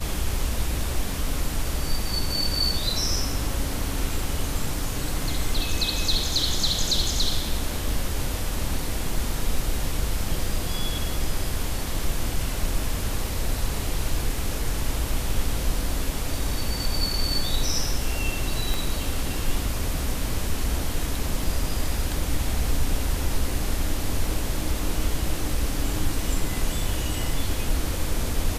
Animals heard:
Black-throated Green Warbler, Blackburnian Warbler, Hermit Thrush, Ovenbird